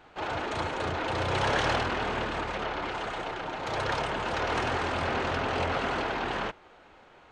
Old Car
vehículo a motor antiguo
Car, Drive, Road, Street, Transport, Vehicle